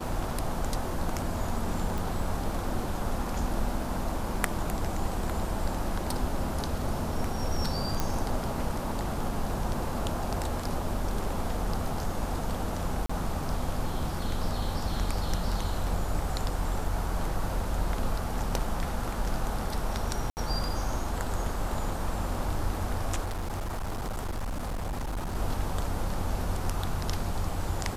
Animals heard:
Black-throated Green Warbler, Blackburnian Warbler, Ovenbird